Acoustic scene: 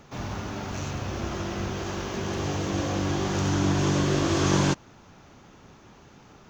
street